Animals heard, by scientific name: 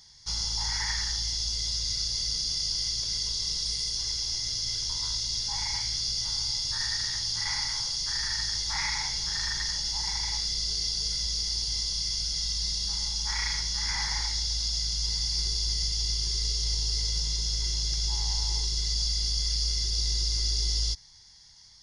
Boana albopunctata